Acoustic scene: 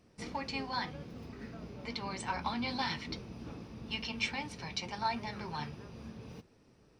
subway